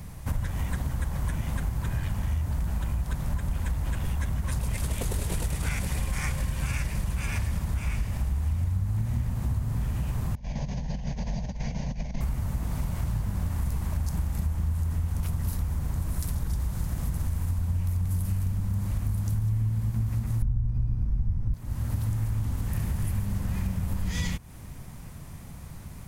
Maksimir pond
ducks flying at night over the pond in MaKsimir Park, Zagreb, Croatia, march 2012